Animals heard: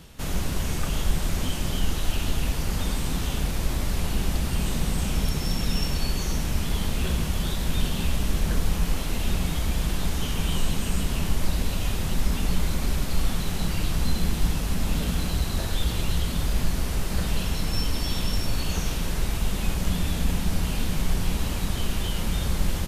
Black-throated Green Warbler, Blue Jay, Red-eyed Vireo, Scarlet Tanager, Winter Wren